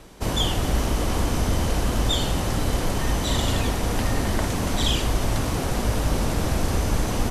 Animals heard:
Boat-billed Flycatcher